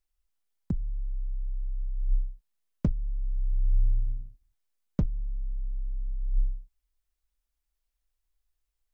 I had used FL Studio 11's 3xOsc to make these. In the piano roll I used the note slider and note properties (like Cutoff, velocity, and Resonance) to modify each body of the kicks. They're all in C so there shouldn't be any problems in throwing it into a sampler and using it. BE SURE to msg me in any song you use these in. :D